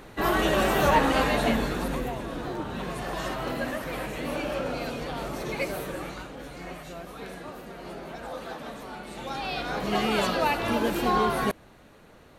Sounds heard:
chatter, crowd, laughter, human group actions, human voice